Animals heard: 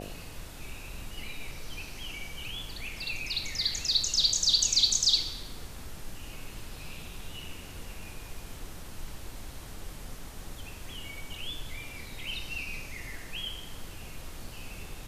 American Robin, Black-throated Blue Warbler, Ovenbird, Rose-breasted Grosbeak, Scarlet Tanager